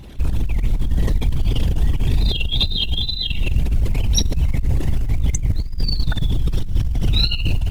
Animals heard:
Blue Jay, Eastern Wood pewee, Hairy Woodpecker, Rose-breasted Grosbeak, Veery